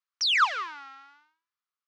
EH CRASH DRUM49
electro harmonix crash drum
drum, electro, crash, harmonix